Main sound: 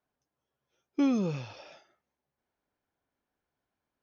sigh